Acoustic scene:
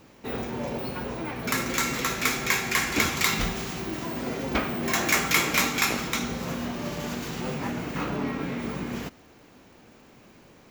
cafe